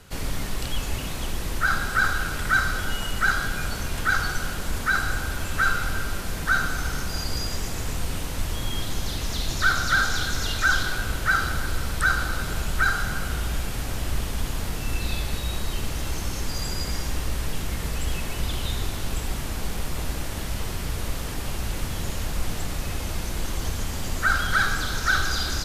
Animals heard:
American Crow, Black-throated Green Warbler, Blackburnian Warbler, Hermit Thrush, Ovenbird, Swainson's Thrush